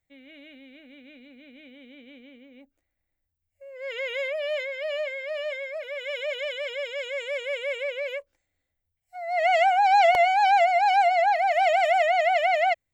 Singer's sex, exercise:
female, long tones